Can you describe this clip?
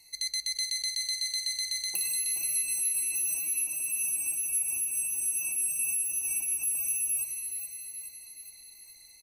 CasioHC-DM-550
DM-550, alarm, clock, compresion, high, olympus, recording, sample